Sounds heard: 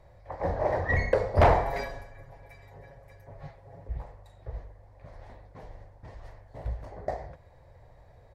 footsteps, window open close